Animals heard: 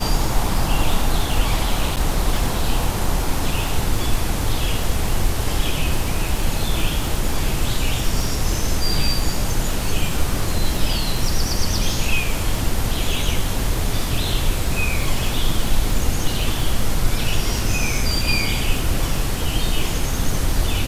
Black-capped Chickadee, Black-throated Blue Warbler, Black-throated Green Warbler, Blackburnian Warbler, Red-eyed Vireo, Tufted Titmouse